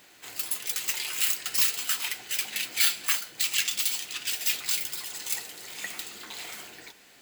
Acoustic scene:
kitchen